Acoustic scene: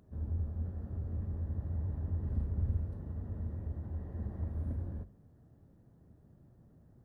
car